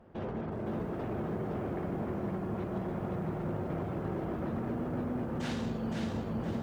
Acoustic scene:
bus